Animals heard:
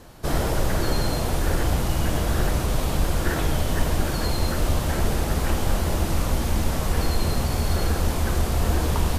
Red-winged Blackbird